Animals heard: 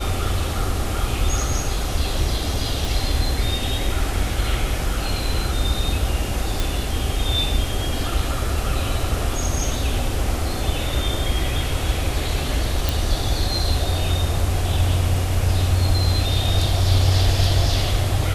American Crow, Black-capped Chickadee, Ovenbird, Red-eyed Vireo